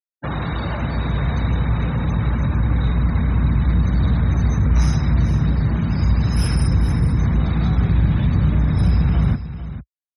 Sound from ferry
ferry, genua, tunis